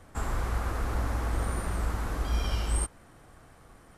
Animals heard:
Blue Jay, unidentified bird